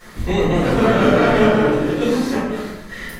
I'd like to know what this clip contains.
people laughing during a course. There is one man, which is quite loud in this recording. Recorded with Zoom h1.
people, auditorium, session, laugh, audience, crowd, concert